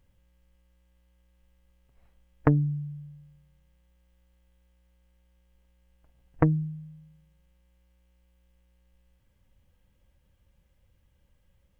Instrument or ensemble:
electric guitar